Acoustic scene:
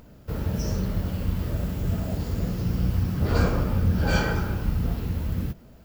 residential area